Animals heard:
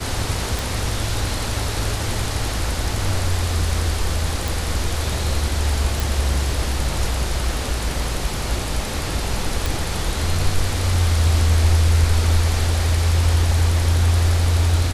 Eastern Wood-Pewee